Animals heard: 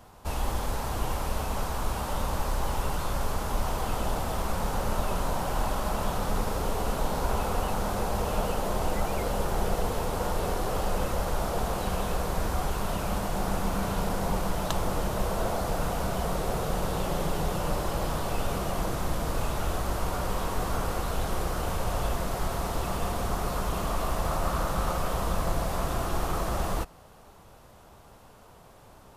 American Robin, Red-eyed Vireo